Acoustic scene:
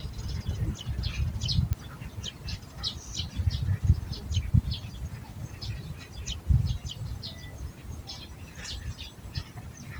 park